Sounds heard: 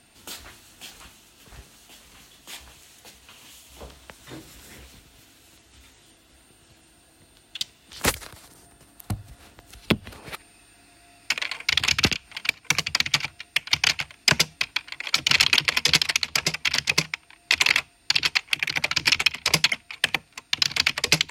footsteps, keyboard typing